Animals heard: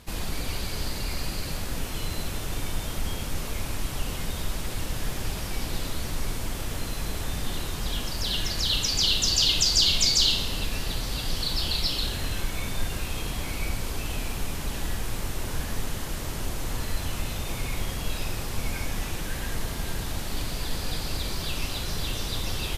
American Robin, Black-capped Chickadee, Mourning Warbler, Ovenbird, Pine Warbler